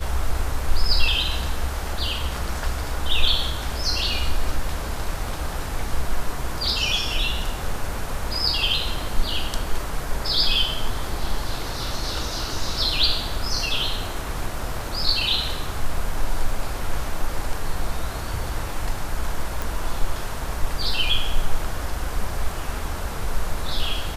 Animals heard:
American Crow, Eastern Wood pewee, Ovenbird, Red-eyed Vireo